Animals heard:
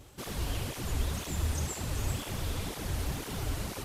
Blackburnian Warbler, Red-eyed Vireo